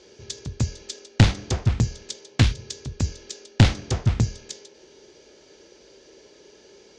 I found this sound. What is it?
hot drop
Chiled out little loop constructed with Sonar and NI Battery.